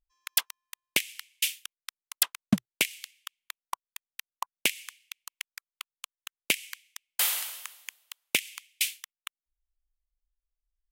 GlitchDybDrumVerse 130bpm
glitch, loop, drum